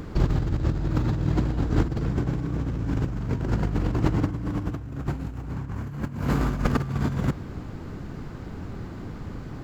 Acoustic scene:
street